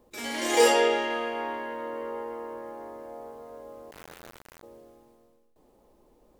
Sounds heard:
harp, musical instrument, music